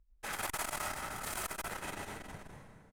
'Listen for the smallest differences possible to perceive.' Pauline Oliveros' dictum is a process of undisciplining the ear. To decolonize the ear, as it were. expand the category of what constitutes 'music' beyond the sphere of the nominally 'musical.' politicize the ear and the field the ear resides in, situate listening as an historical achievement, think the 'field' of 'field recording' as a hierarchically structured space of domination and exploitation. and yet. and yet, here, we can here the openings to other possible worlds. electronic music is speculative acoustics: re-route narratives that bind music to one particular harmonic and melodic order outside and beyond itself.
Tiny Ass Pebbles. There is a small field of extremely small pebbles behind the stage in the Porter Quad at UCSC. This recording was made by playing with this field. It almost sounds granular. Tascam dr100, omnidirectional mode.
sampling, ambience